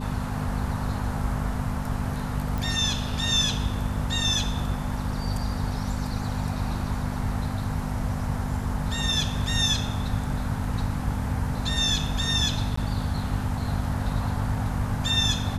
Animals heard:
Blue Jay, Swamp Sparrow